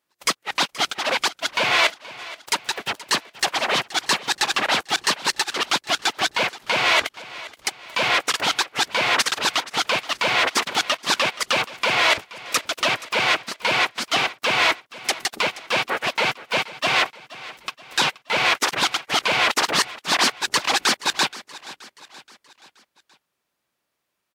93bpm jackgarrison scratch dubs1
Here is a scratch track for taking apart and adding to an audio composition. The actual sample is 'HUAH!' It sounds like a crash sample.